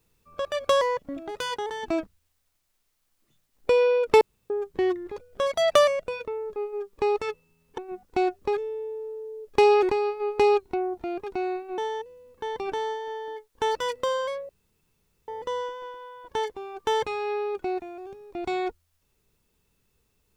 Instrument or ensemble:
acoustic guitar